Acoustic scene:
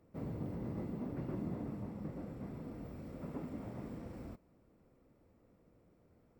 subway